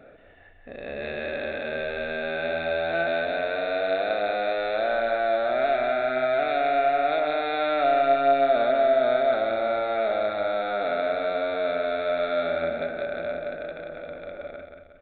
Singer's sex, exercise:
male, scales